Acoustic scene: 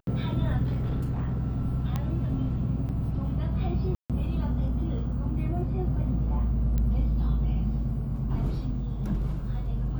bus